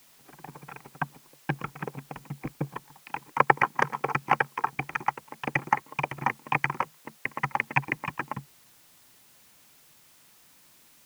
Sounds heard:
computer keyboard, typing, domestic sounds and home sounds